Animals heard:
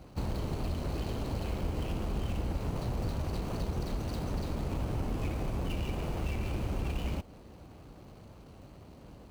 American Robin, Ovenbird, Scarlet Tanager